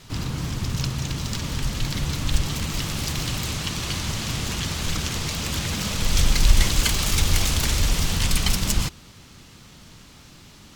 WindblownLeavesSkitteringAcrossAsphaltOct31st2014
A recording of dry leaves skittering across an asphalt parking lot around 2:00PM on a Friday afternoon. I feel this recording captures the serene, but sad, sound of dry leaves in the fall being scattered about by a strong North wind.
Recording made with the Marantz PMD661-Oade, and the incredible Beyerdynamic ME58 microphone. Since this particular microphone is a dynamic microphone, I had to crank my record gain up to 7. I was really happily surprised that the sometimes un-listenable wind-roar and wind rumble is barely noticeable on this recording......
Emjoy this Autumn Soundscape.
autumn, field-recording, gust, gusts, leaves, trees, wind, windy